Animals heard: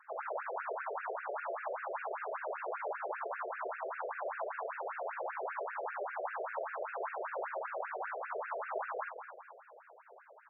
American Robin, Northern Cardinal